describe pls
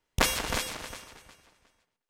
A percussive synth sound with delay.
This is part of a multisampled pack.